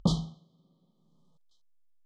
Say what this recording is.
Dolus Ludifico snare
drum, snare, sample, DolusLudifico